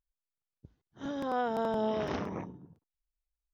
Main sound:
sigh